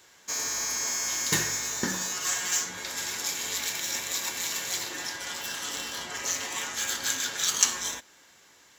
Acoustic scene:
restroom